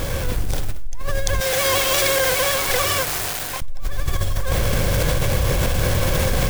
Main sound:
mosquito